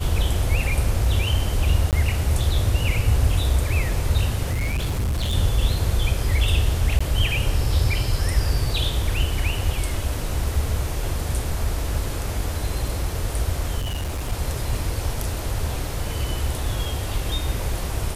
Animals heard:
Black-headed Grosbeak, Hermit Thrush, Orange-crowned Warbler